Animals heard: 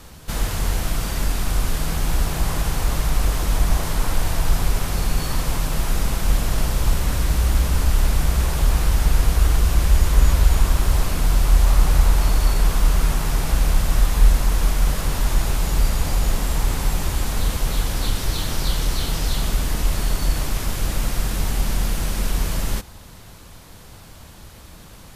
Black-throated Green Warbler, Golden-crowned Kinglet, Ovenbird